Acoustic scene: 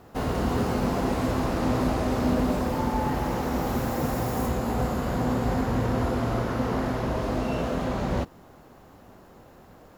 subway station